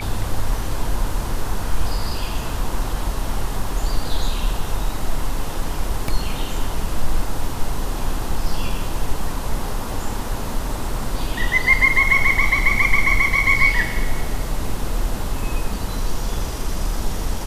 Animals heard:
Pileated Woodpecker, Red-eyed Vireo